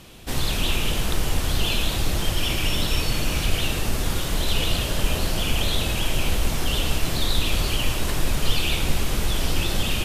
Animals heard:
Black-throated Green Warbler, Red-eyed Vireo